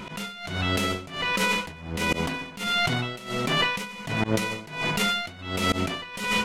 Funny background loop
You can use this loop for any of your needs. Enjoy. Created in JummBox/BeepBox.
funny, synth, ambient, dance, sample, atmosphere, music, electronic, melody, ambience, background, electro, rhythmic, game, soundtrack, loop